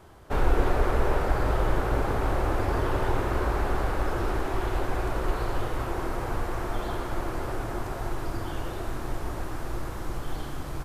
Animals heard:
Red-eyed Vireo